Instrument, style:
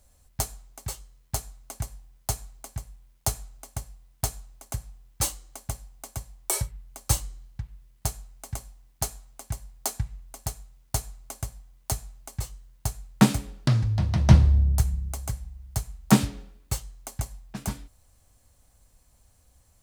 drum kit, jazz